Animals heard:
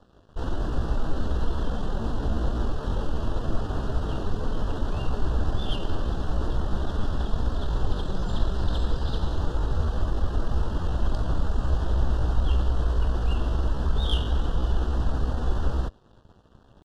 Blackburnian Warbler, Ovenbird, Scarlet Tanager